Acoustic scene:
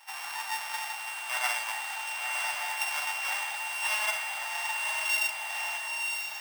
elevator